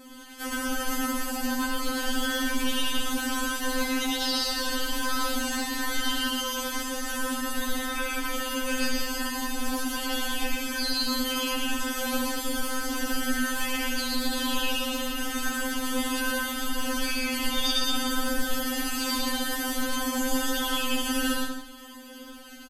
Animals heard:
Gray Catbird